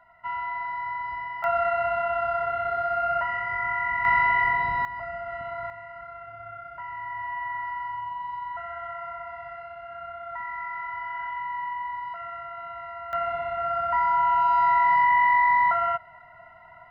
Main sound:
siren